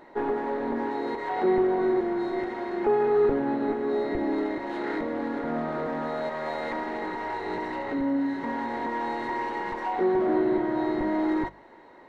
Ambient Piano Loop 54 (Ambiance)-(140 BPM)
Ambiance, atmosphere, effect, electronic, Enveloped, hop, Loop, Looping, Modulated, music, Piano, sample, sound, Sound-Design, stab, stabs, Synth, trip